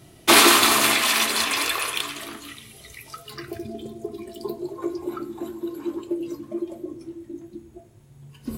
Toilet Flushes
This is a recording of a toilet flushing multiple times.
Effects: noise removal, basic EQ to clean it up